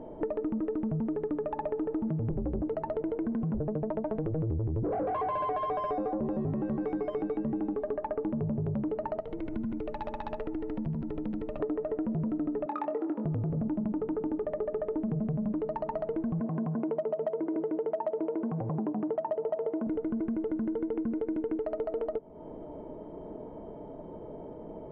Mini Sequence FM
A Fast Sequence on a doepfer modular
FM -> VCA -> Waveshaping -> lopass gate
Spring Reverb
Bell, doepfer, FM, Modular, Noise, noodle, sequence, Synth, synthesis, Synthetic, Synthetizer, west-coast-synthesis